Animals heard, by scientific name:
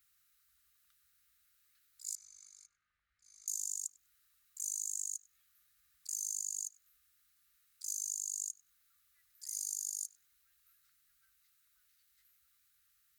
Tettigonia cantans